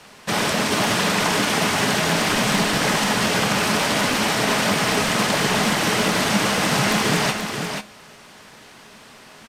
Rainy river in the forest
Close up recording of river near Hora sv. Šebestiána in Czech Republic. It was at night, it was about to rain and it was a bit crazy, yeah.
First sound here, so hope it is not that bad. Recorded by Samson Q7 mic, M-Audio interface an Ableton Live.
No additional processing applied.
rain, River